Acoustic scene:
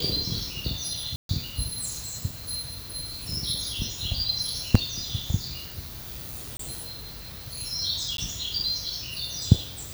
park